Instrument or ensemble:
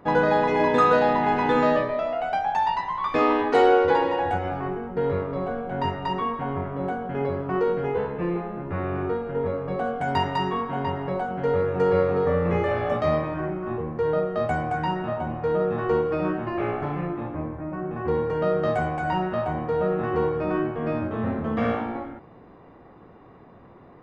solo piano